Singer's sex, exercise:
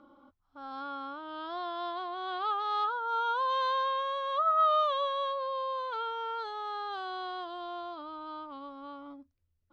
female, scales